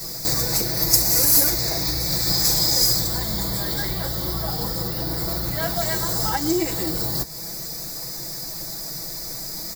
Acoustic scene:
street